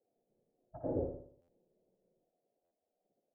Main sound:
throat clearing